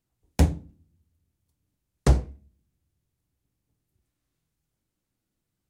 Bathtub hits impacts, cantaloupe melon head
Human head impacting a bathtub, represented by a cantaloupe
head, bath, tub, impact, bathtub, hit